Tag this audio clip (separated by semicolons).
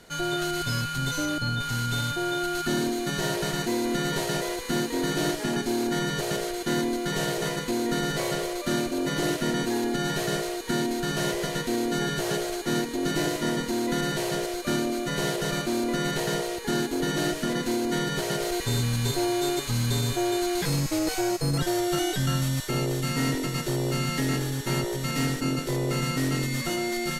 bent; circuit; keyboard; yamaha-psr-12